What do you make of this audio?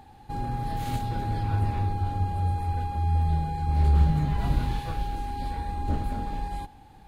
80 BI BUDAPEST Metro ride Nepliget to Centre 170120-202150
Recording of a two stations on a ride from Nepliget towards city centre in Budapest, Hungary.
Binaural recording made with Soundman and Zoom H2n